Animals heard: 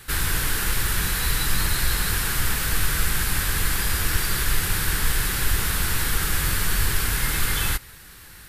Hermit Thrush, Yellow-rumped Warbler